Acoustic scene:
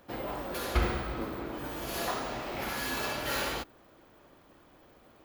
cafe